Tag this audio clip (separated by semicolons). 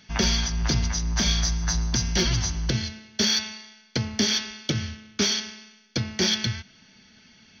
arrangement; bass; beatbox; Breakbeat; high-hat; human; male; percussion; processed; vocal; voice